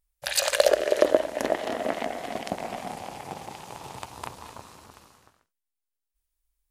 Water Pouring
Stream-Water, Water